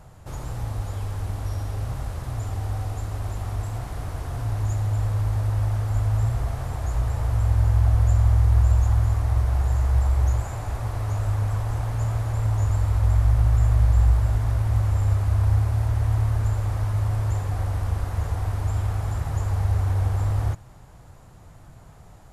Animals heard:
Black-capped Chickadee